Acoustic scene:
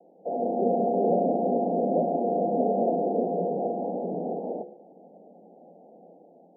subway